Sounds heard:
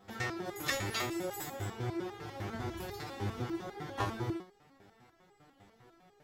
door open close, footsteps, keychain